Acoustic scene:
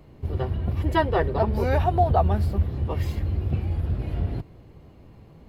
car